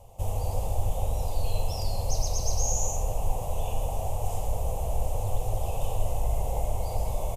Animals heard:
Black-throated Blue Warbler, Eastern Wood pewee, Pileated Woodpecker, Red-eyed Vireo